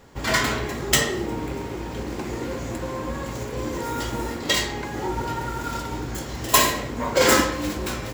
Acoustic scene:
restaurant